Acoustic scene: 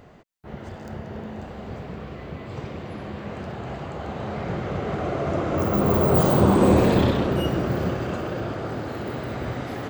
street